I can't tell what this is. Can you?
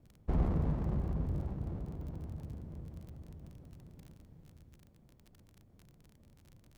Low pitched boom noise + reverb
reverb, design, big, boom